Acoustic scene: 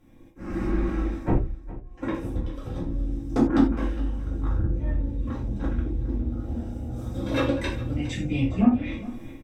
car